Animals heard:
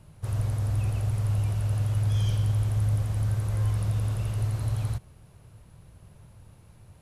Blue Jay